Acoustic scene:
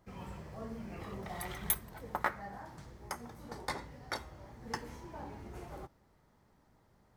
restaurant